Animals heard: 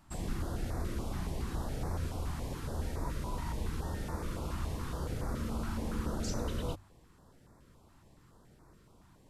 Hoffmann's Woodpecker